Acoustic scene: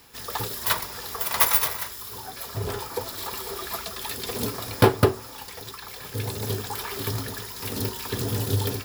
kitchen